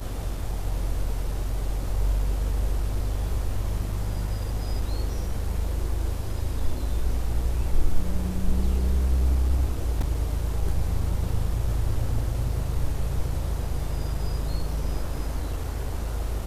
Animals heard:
Black-throated Green Warbler